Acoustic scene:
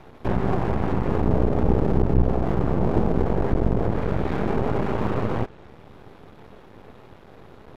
subway station